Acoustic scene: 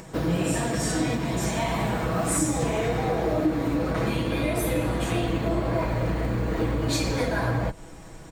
subway station